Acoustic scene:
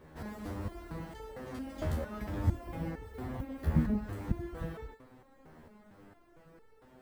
residential area